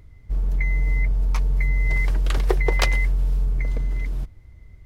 LRfrontCar starts doors trunk
interior POV car doors, trunk, car starts Front pair from H2 recording
car, door, driving, engine, Quad, start, trunk